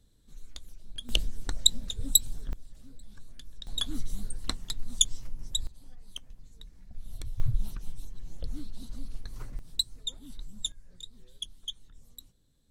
Writing on a white board in my office in marker